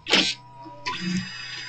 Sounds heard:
printer, mechanisms